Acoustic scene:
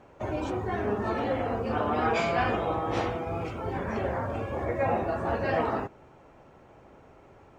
cafe